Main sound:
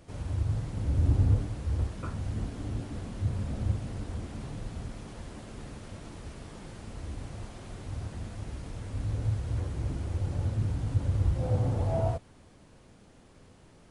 wind